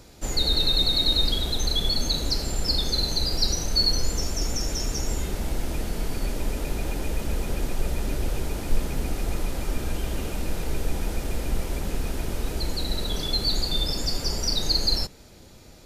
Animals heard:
Black-throated Green Warbler, Hermit Thrush, Northern Flicker, Red-breasted Nuthatch, Winter Wren